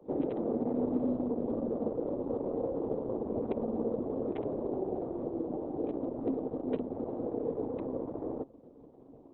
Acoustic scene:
bus